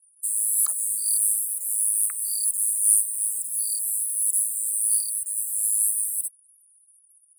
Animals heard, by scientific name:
Neoconocephalus triops